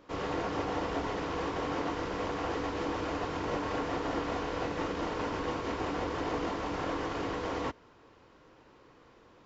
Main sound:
pump